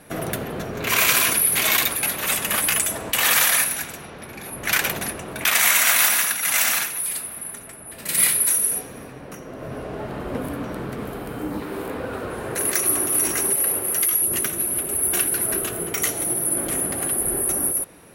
Chains being pulled recorded indoors.
chains, metal, money, rattle, rattling, shake